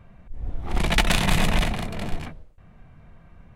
Chair moving
Char moving outside the bar. It scratches the ground and makes an unpleasant sound.
campus-upf, chair, moving, outside-bar, scratch, UPF-CS12